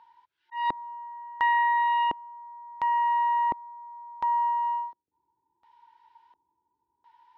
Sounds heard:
wind instrument and woodwind instrument, musical instrument, music